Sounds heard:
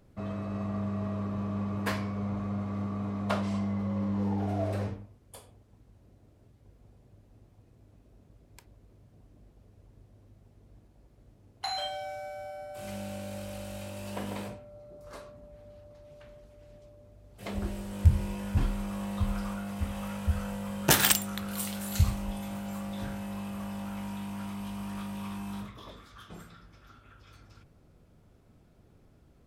bell ringing, coffee machine, keychain